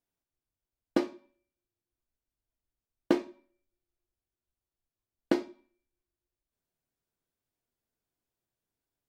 repinique-head
A repinique (samba drum), hit on the head with a wooden stick.
Recording hardware: Apogee One, built-in microphone
Recording software: Audacity